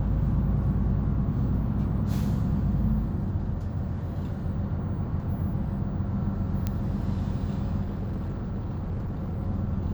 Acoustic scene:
bus